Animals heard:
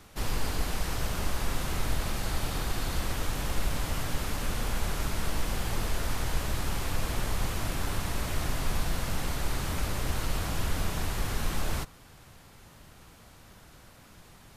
Black-throated Blue Warbler, Pine Warbler